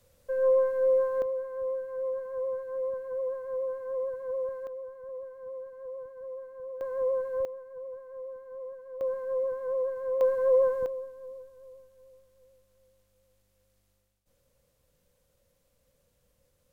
Noisy Mellowness - C5
This is a sample from my Q Rack hardware synth. It is part of the "Q multi 007: Noisy Mellowness" sample pack. The sound is on the key in the name of the file. The low-pass filter made the sound mellow and soft. The lower keys can be used as bass sound while the higher keys can be used as soft lead or pad. In the higher region the sound gets very soft and after normalization some noise came apparent. Instead of removing this using a noise reduction plugin, I decided to leave it like that.
synth, mellow, multi-sample, waldorf, soft, bass, electronic